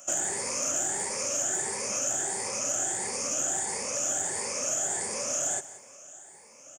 Jet Fighter Views (Cockpit, Outside) During Liftoff, Flight and Landing
Original video description: DEPLOYMENT (Jan-July 2011) A look into sorties flown in an F/A-18F Super Hornet assigned to the Checkmates of Strike Fighter Squadron (VFA) 211 during a deployment aboard the aircraft carrier USS Enterprise (CVN 65). The aircraft carrier and Carrier Air Wing (CVW) 1 were on a deployment conducting maritime security operations in the U.S. 5th and 6th Fleet areas of responsibility. (U.S. Navy video by Lt. Ian Schmidt/Released).
jetpack, flight, looping, cockpit, supersonic, boost, speed, airplane, transonic, loops, sound-barrier, bomber, loop, pilot, jet, plane, air, fighter, transsonic